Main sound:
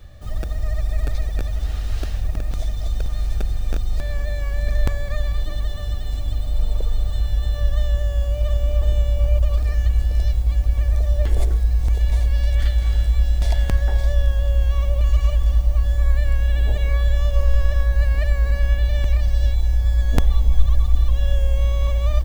mosquito